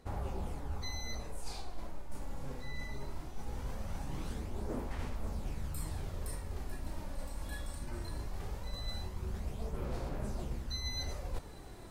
Office and UPS sounds 4
Suddenly electricity was lost in the office and UPS start to squeak.
Recorded 2012-09-28 03:15 pm.
AB-stereo
squeak, UPS-sound